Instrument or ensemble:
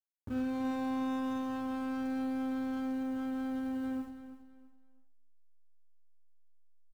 contrabass